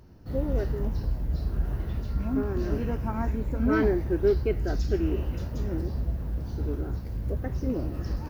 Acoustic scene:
park